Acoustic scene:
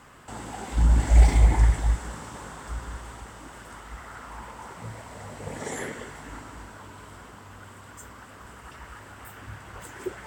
street